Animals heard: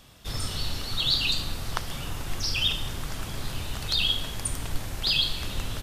Indigo Bunting, Red-eyed Vireo